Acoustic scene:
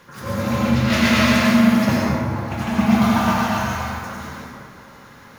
restroom